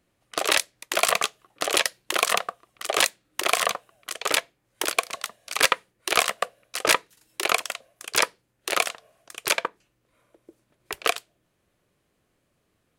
Mysound-IDES-FR-plastic bottle1
Deep breathing in and out
plastic, IDES, school, paris